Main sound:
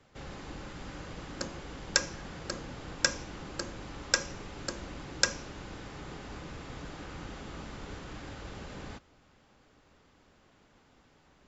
valve